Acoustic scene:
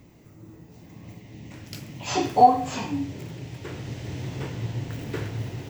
elevator